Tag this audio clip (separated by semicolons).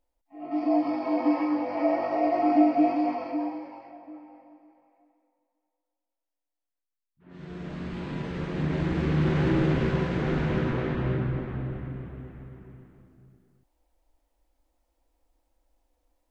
Alien; Distant; Effect; Machines; Mass; Reapers; War